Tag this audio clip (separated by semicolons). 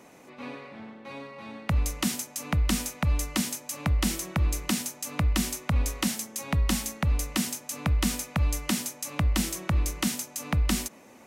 music; Video-game